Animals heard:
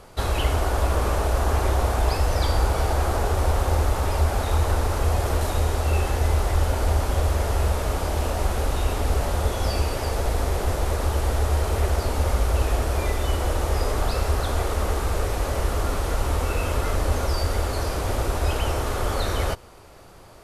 American Crow, Gray Catbird, Wood Thrush, unidentified bird